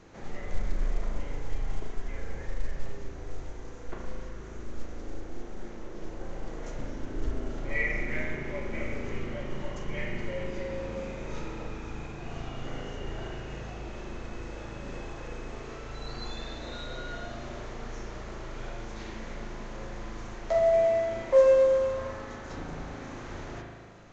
W 4 ST STATION PLATFORM
NYC MTA Subway, waiting on W 4 St. platform, weekday afternoon.
Approaching, idling and departing downtown-bound trains, across track. General ambience. Announcements, "ding dong", track sound.
Uptown A train approaches, stops, move aboard, announcement, "ding dong" of closing doors x2.
Stereo recording. Unprocessed.
NYC, underground, mass-transit, subway-platform, New-York, MTA, subway